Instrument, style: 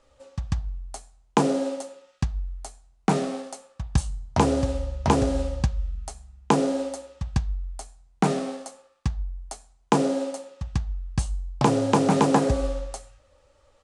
drum kit, hiphop